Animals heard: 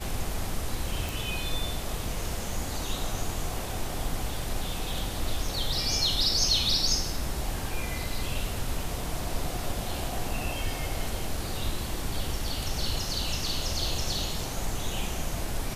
Black-and-white Warbler, Common Yellowthroat, Ovenbird, Red-eyed Vireo, Wood Thrush